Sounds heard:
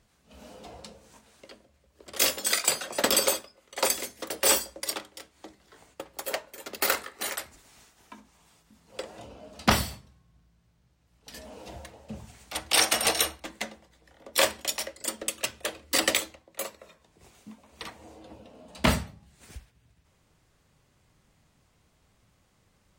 cutlery dishes, wardrobe drawer open close